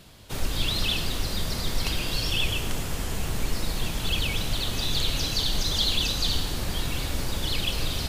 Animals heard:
Hermit Thrush, Ovenbird, Red-eyed Vireo